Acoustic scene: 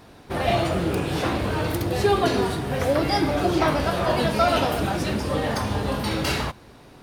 restaurant